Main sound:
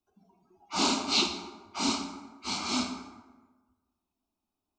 sniff